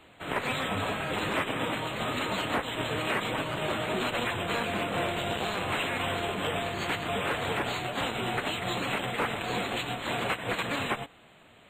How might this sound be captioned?
Picking up multiple frequencies
Some AM band recording of a mix-up of different stations.
multiple, frequencies, radio, stations